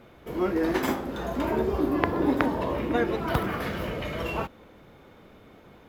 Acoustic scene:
crowded indoor